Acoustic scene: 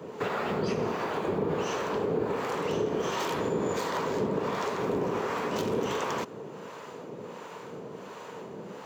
park